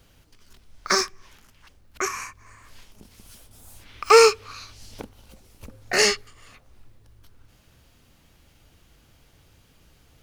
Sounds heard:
human voice